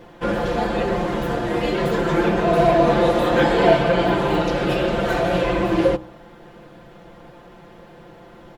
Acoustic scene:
crowded indoor